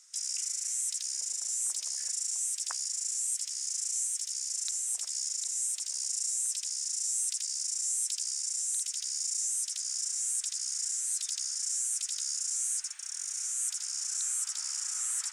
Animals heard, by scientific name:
Amphipsalta zelandica